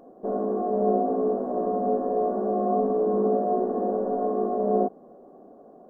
Processed Sitar Tone 2
Created by recording a session of a sitar with various effects applied that greatly changed the character of the instrument.
I took several of the best bits and looped them.
creepy, dark, processed, sitar, soundesign